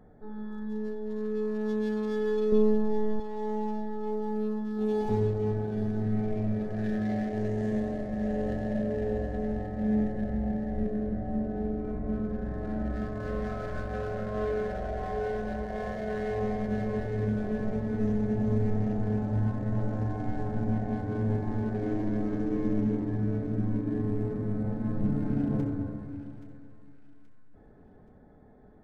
Oh Noise1
A repeated phrase: a granular texture generated in Kontakt, recorded live to disk in Logic and edited in BIAS Peak.
electronic, granular, processed, soundscape, synthesized